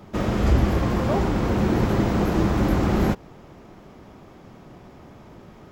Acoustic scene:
subway